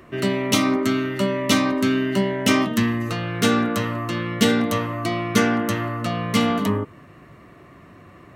Nylon string guitar loop. This is part B of a 2 part loop.